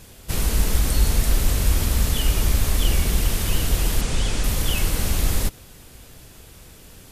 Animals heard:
American Robin